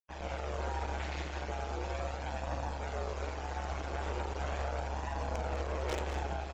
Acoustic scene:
crowded indoor